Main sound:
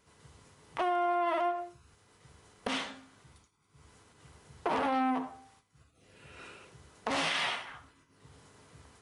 trumpet